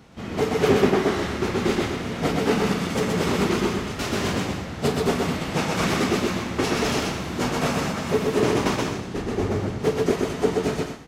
13.10.2010: freight train field recording send to me by one of my Sound City project fans. recording made on Romana Dmowskiego street in Poznan.